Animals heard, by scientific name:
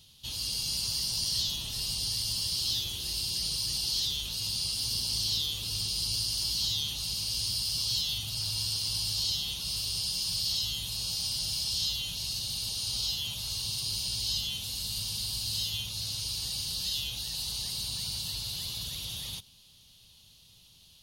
Neotibicen pruinosus